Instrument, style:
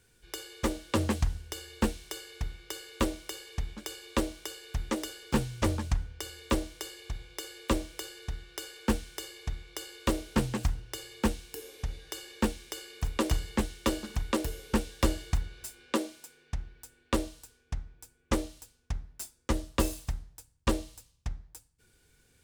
drum kit, rock